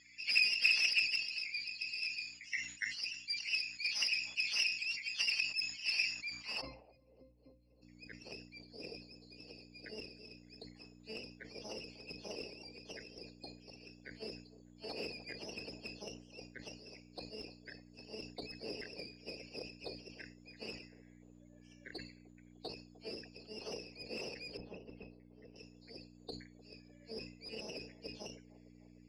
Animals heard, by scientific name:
Dendropsophus minutus, Dendropsophus nanus, Phyllomedusa sauvagii, Physalaemus albonotatus, Pithecopus azureus